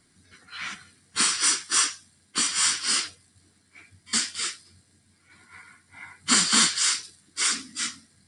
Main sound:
sniff